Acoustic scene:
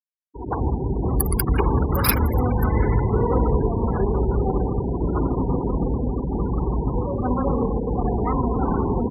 subway station